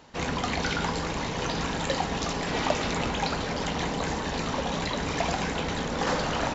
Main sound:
pump